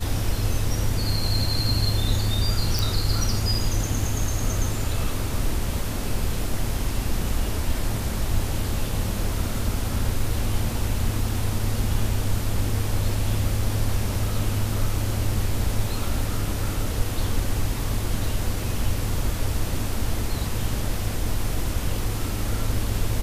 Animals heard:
American Crow, Red-eyed Vireo, Winter Wren